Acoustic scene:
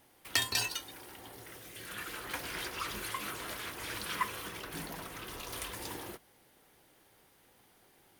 kitchen